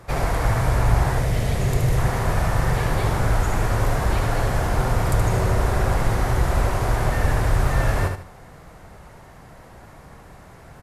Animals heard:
American Goldfinch, Baltimore Oriole, Blue Jay